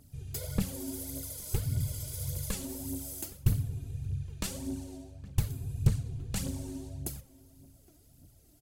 beat with snare 4 4 125bpm blobby type kick fizzy hats